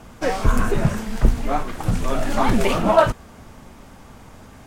Ambience schoolcinema
Ambiance in the cinema at our school.
school, people, cinema